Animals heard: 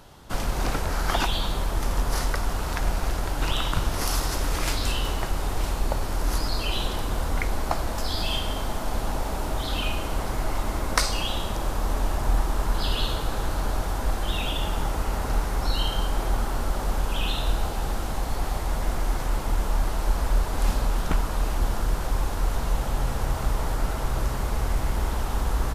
Eastern Wood pewee, Red-eyed Vireo